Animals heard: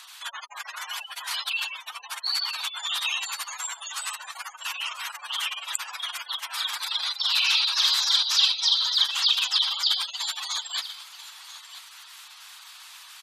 Blackburnian Warbler, Eastern Wood pewee, Ovenbird, Red-eyed Vireo